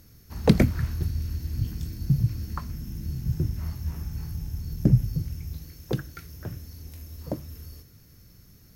River bloop under docks
River making a bloop noise as it sloshes against the underside of some floating docks. Recorded on the Hudson River at Athens, NY.
Hey! If you do something cool with these sounds, I'd love to know about it. This isn't a requirement, just a request. Thanks!
bloop, river, water